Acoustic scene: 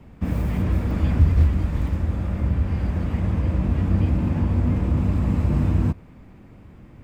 bus